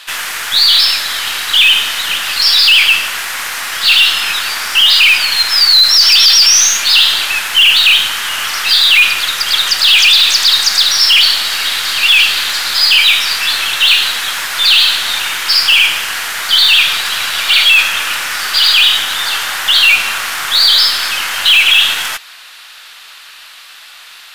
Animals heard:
Black-throated Blue Warbler, Black-throated Green Warbler, Ovenbird, Red-eyed Vireo, Rose-breasted Grosbeak